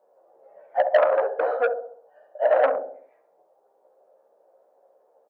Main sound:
throat clearing